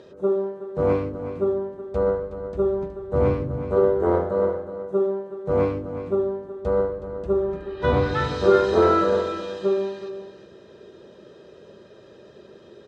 Game-Music-01
Just a simple track for games and other purposes.
Enjoy!